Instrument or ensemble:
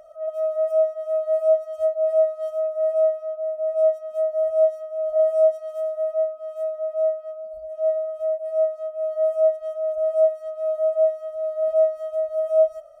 wine glasses